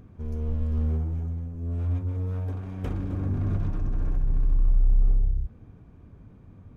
metal gate 10
Large metal gate squeaks rattles and bangs.
large, gate, rattles, squeaks, metal, bangs